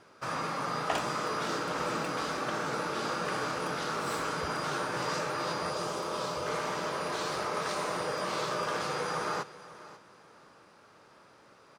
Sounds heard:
vacuum cleaner